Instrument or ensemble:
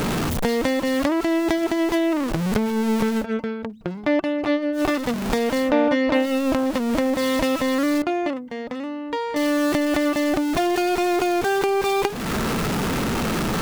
acoustic guitar